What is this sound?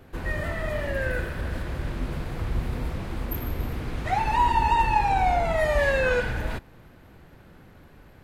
OKM Binaural recording in New York